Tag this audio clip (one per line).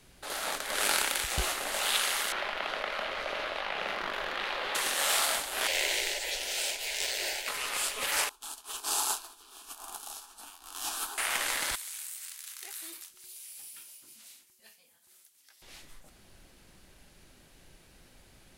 cardboard
creased
horror
strange